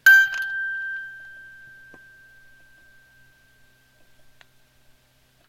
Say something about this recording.
11th In chromatic order.